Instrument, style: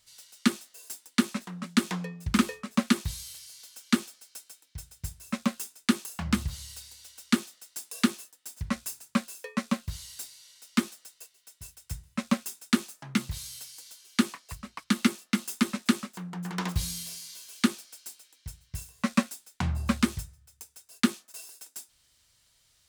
drum kit, rock